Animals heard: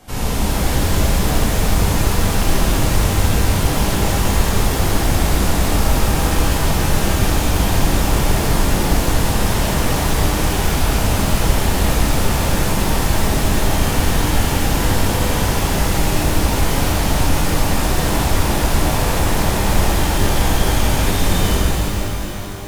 Blue Jay, Hermit Thrush, Red-breasted Nuthatch